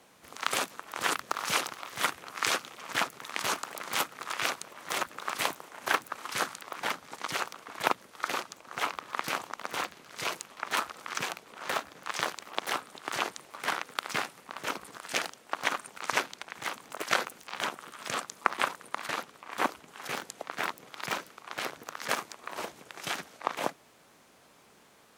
A Walk with stop
walks on the gravel road and stops next to the road. Recorded by Zoom 4 F and Sennheiser MKE 600
feet, foot, footstep, footsteps, forest, grass, gravel, step, steps, walk, walking